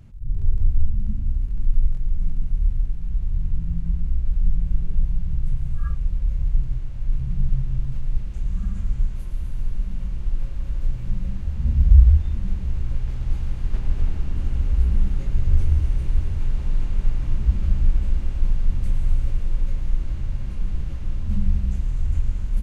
s egg drop soup
Low frequency musical sequence with high frequency processed information.